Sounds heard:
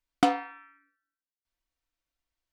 snare drum, drum, percussion, musical instrument, music